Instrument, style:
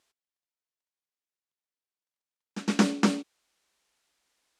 drum kit, rock